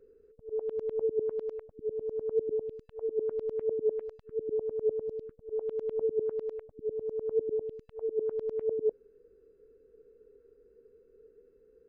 I generated a sine wave with audacity, and applied the wahwah and phaser effects multiple times with different settings. I don't know what I would use this for, but it's fun to listen to.
beep, beeps, clicking, fun, tone